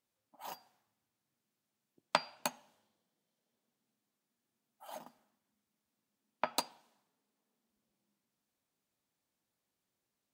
Spoon, pick up, put down on countertop
picking up and putting down a metal spoon on a countertop
countertop, down, spoon, kitchen, up, cooking, silverware